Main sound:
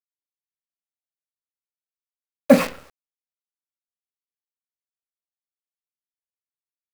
sneeze